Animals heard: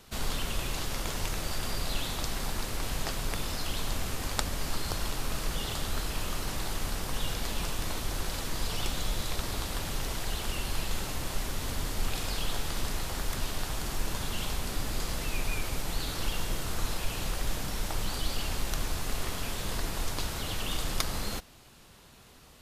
Black-throated Green Warbler, Red-eyed Vireo